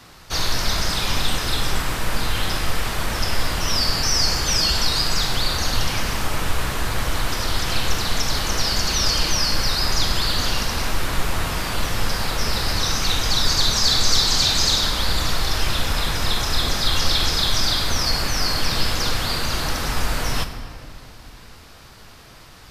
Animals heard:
Black-throated Blue Warbler, Blackburnian Warbler, Louisiana Waterthrush, Ovenbird, Red-eyed Vireo